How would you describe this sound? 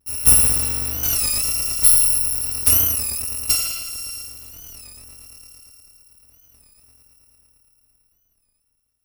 Flamenco Open Strings
Flamenco guitarist just prior to asking why I wanted the open strings played.
acoustic-guitar, flamenco, guitar, instrument, instrumental, nylon-strings, stereo, strings